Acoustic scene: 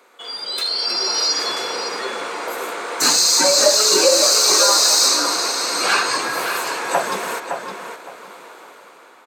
subway